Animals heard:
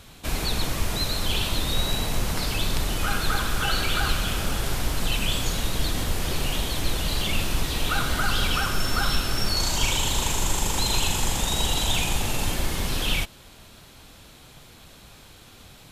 American Crow, American Goldfinch, Black-throated Green Warbler, Eastern Wood pewee, Red Squirrel, Red-eyed Vireo